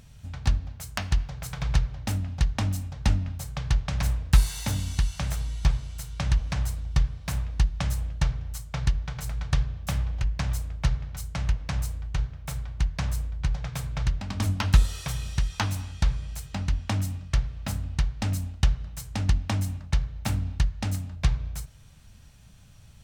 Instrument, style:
drum kit, jazz